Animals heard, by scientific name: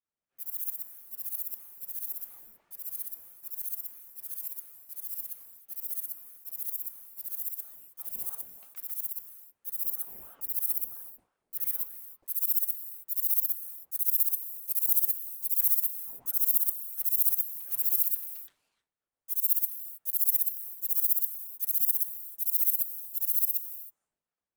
Platycleis intermedia